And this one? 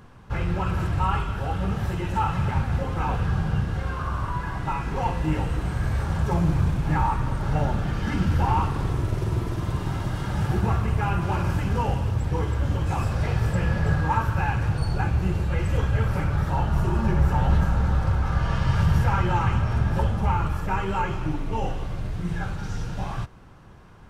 The ambiance recorded in Siam Square, Bangkok, Thailand where teenagers go shopping. You can hear music and commercials from a large LCD TV near the center point of Siam Square.
Recorded with a cheap omni-directional condenser microphone.
shopping, bangkok, teenager, crowd